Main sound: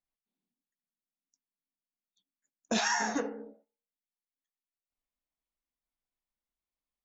cough